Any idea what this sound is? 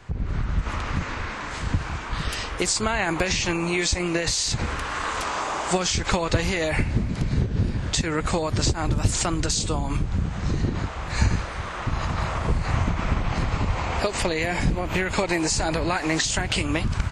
recording the sound of hailstones
Field recording of hailstones, plus external and internal commentary by the file's author.
commentary, field-recording